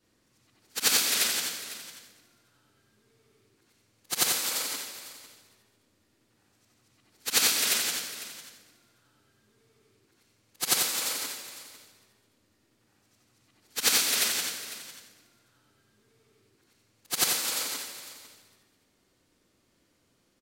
Metal light dropping into medium bin x6
Light gauge metal frames dropping onto scrap pile
Factory, Industrial, Metalwork, Metal